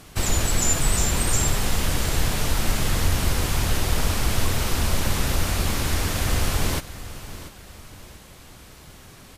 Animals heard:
Blackburnian Warbler